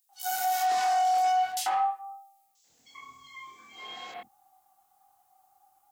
A rusty space hatch that closes. There were three sounds used to make this. Thanks for you sounds guys! Good night!